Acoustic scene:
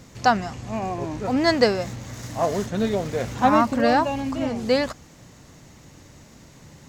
crowded indoor